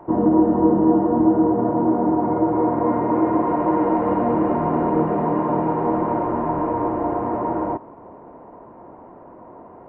Mysterious Ambience Drone
Ambience, ambient, anxious, atmosphere, aura, background, drama, enigmatic, Mysterious, mystic, Room, sphinxlike, terrifying, thrill